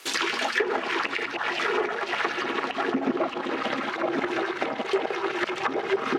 Water from tap
creek, pluming, spring, water